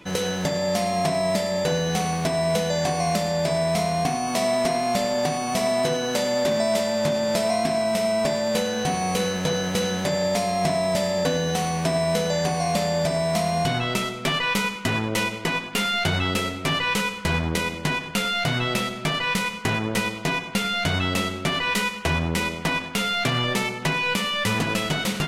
Funny background loop
You can use this loop for any of your needs. Enjoy. Created in JummBox/BeepBox.
funny, synth, ambient, dance, sample, atmosphere, music, electronic, melody, ambience, background, electro, rhythmic, game, soundtrack, loop